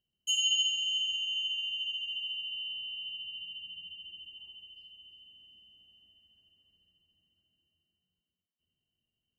ornamental "manjeera" finger bells. A little over modulating in tone but still sounds pretty.
Ornamental manjeera